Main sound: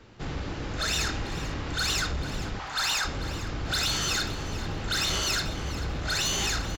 slide rail